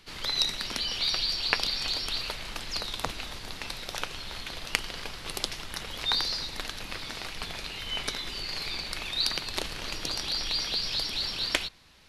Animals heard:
Apapane, Hawaii Amakihi, Iiwi